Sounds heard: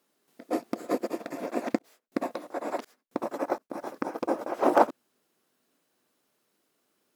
writing, domestic sounds and home sounds